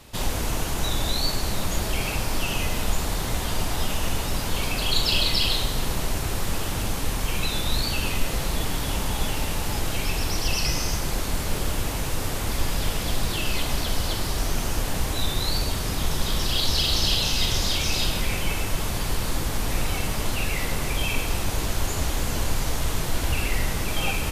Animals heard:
American Robin, Black-throated Blue Warbler, Eastern Wood pewee, Mourning Warbler, Ovenbird, Veery